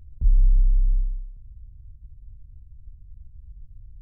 ms-kick 6
Percussion elements created with the Korg MS-2000 analog modeling synthesizer for the album "Low tech Sky high" by esthing on Friskee Media
analog, kick, modeling, percussion, raw, synthesizer